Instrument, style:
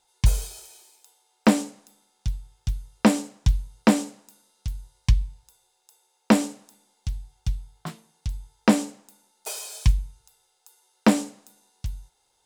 drum kit, rock